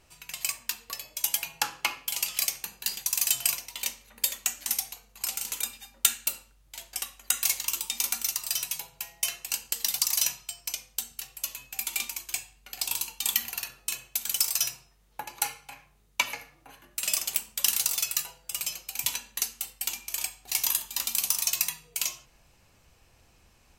Schraubzwingen-Klavier
Recorded in a workshop. About 40 hanging screw-clamps, randomly struck with a metal stick.
Arhythmic, Chaotic, Fast, Loud, Metallic, Rattle